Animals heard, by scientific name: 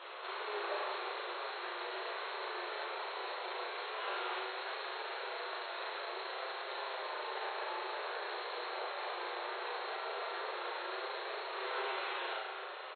Tibicina haematodes